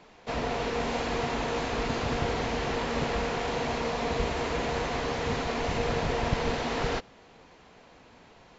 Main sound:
fan